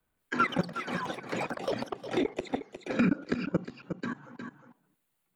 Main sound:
cough